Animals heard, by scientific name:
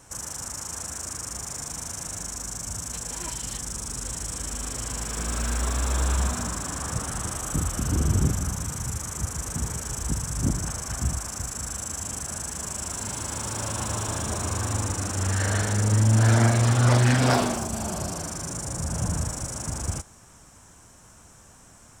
Amphipsalta zelandica